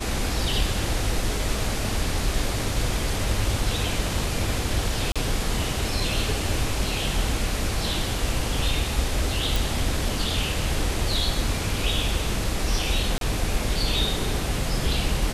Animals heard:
Red-eyed Vireo